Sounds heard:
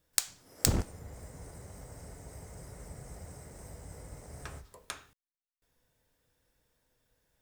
fire